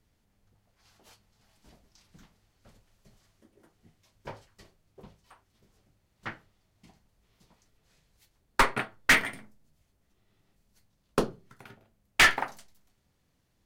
the sound of a rock/stone being thrown in a london house (in the garden I presume - can't quite remember)